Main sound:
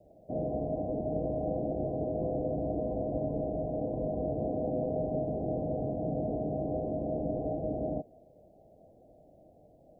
fan